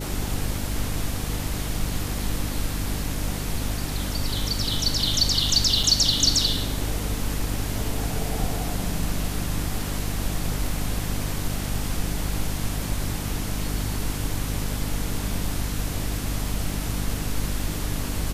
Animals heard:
Ovenbird